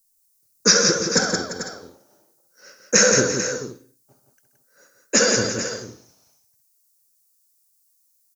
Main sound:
cough